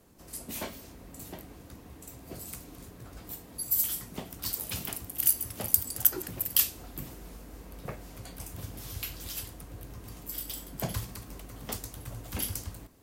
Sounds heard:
footsteps, keyboard typing, keychain